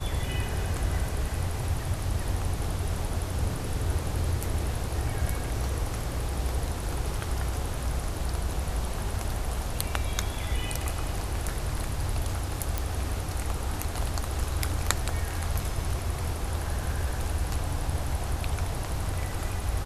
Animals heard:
Wood Thrush, unidentified bird